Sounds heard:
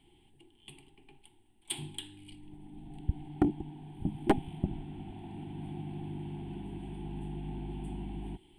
microwave oven, domestic sounds and home sounds